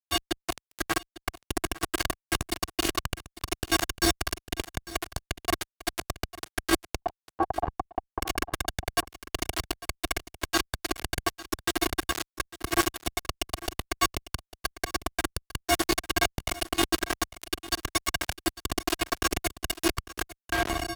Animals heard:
Ovenbird, Red-eyed Vireo